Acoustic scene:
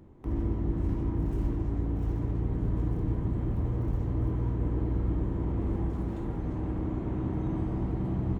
bus